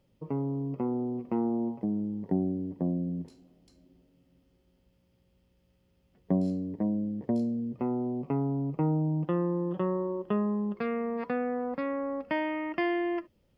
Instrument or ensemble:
electric guitar